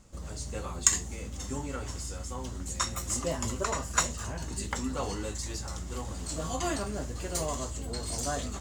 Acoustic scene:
restaurant